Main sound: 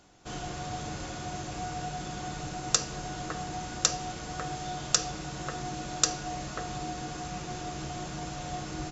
valve